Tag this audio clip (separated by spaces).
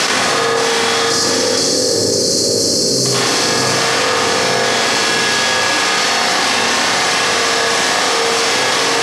berlin car cars conveyor device escalator metro moving s-bahn staircase subway transport transportation urban